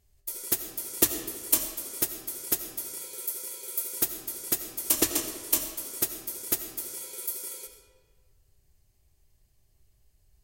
hihats 120bpm-05
120bpm, club, dubstep, electro, electronic, hihats, house, snare, techno, trance